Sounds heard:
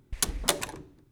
door, domestic sounds and home sounds